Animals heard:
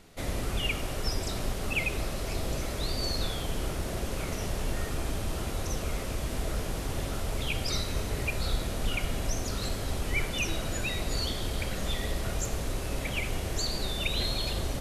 Eastern Wood-Pewee, Gray Catbird